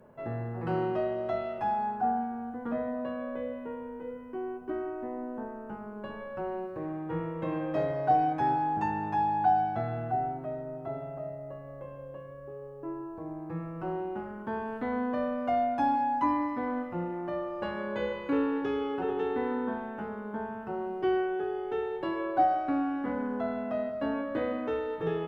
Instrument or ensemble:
solo piano